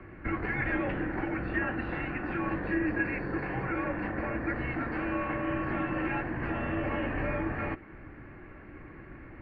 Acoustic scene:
car